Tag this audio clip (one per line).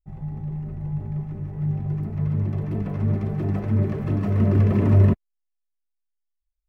bubble
factory
noise